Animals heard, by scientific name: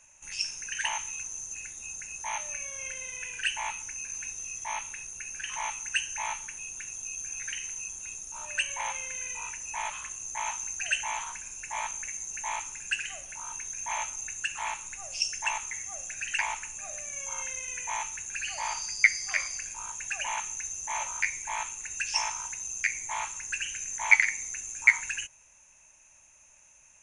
Dendropsophus minutus, Dendropsophus nanus, Elachistocleis matogrosso, Leptodactylus podicipinus, Physalaemus albonotatus, Pithecopus azureus, Scinax fuscovarius